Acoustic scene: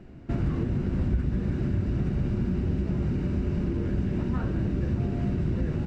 subway